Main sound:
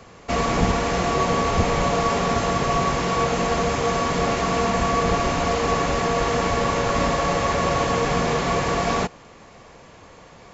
fan